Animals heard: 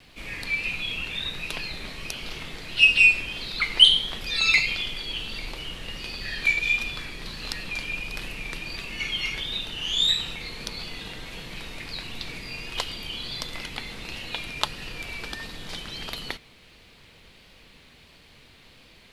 Iiwi, Red-billed Leiothrix